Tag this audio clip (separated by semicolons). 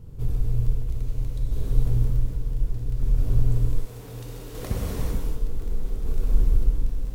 a; Chilled; Crackle; Crackling; Food; freezer; Frozen; Ice; inside; Sounds